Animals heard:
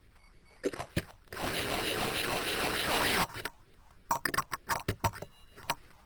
Black-throated Green Warbler